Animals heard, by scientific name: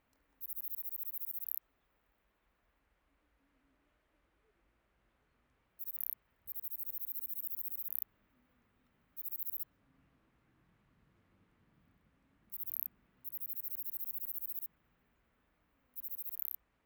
Platycleis affinis